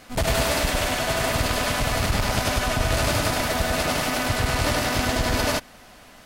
The sounds in this clip from Boise are hard to make a good record on. Our friend in Boise guess that this is about a spaceship that communicates with a beacon millions kilometers from our planet. The purpose may be navigation coordinates to find our little planet?
fantasy, sound, beacon, Space, communication, spaceship, aliens, design